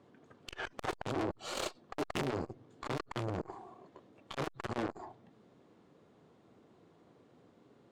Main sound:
throat clearing